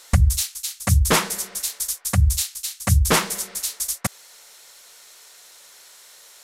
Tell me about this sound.
beat rhythm swing hihat double kick 120 bpm
120, beat, bpm, drumloop, loop, Maschine, rhythm